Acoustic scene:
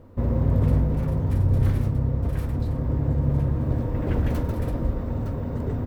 bus